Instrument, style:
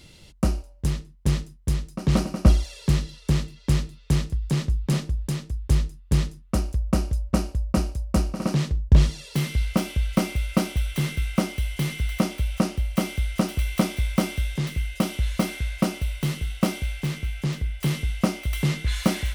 drum kit, soul